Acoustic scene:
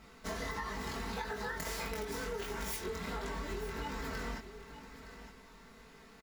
residential area